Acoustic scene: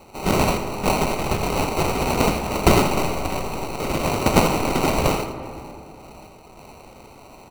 restroom